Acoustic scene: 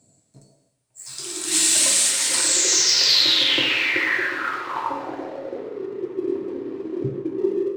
restroom